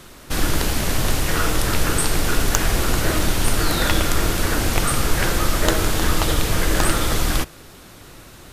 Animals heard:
American Crow, Red-winged Blackbird